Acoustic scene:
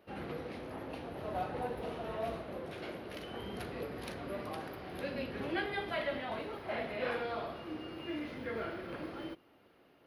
subway station